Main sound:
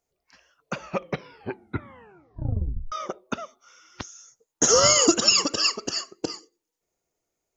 cough